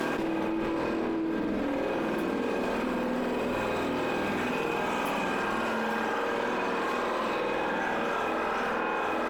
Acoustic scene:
street